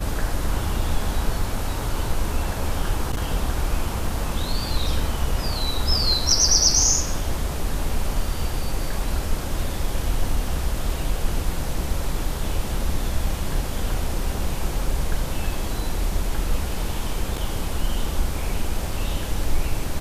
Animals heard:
Black-throated Blue Warbler, Black-throated Green Warbler, Eastern Wood pewee, Hermit Thrush, Scarlet Tanager